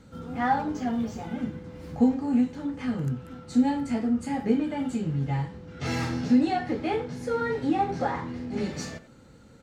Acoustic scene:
bus